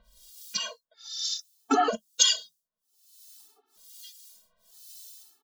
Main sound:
cough